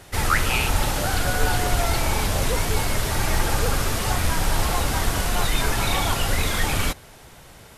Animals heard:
Southern Fiscal